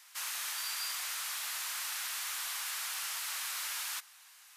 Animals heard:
Black-throated Green Warbler